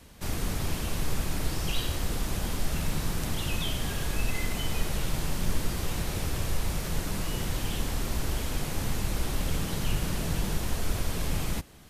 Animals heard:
Hermit Thrush, Red-eyed Vireo